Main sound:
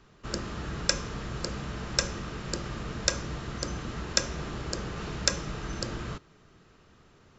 valve